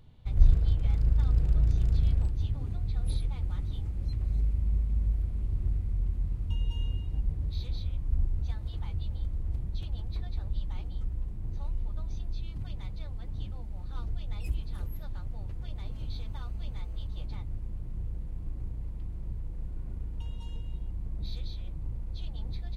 This was recorded during a taxi ride on a rainy morning in suburban Shanghai. The sound of the car's acceleration and braking, hitting bumps in the road and turning can all be made out as well as the electronic announcement from the taxi's meter. Some traffic sounds outside the closed windows can also be heard.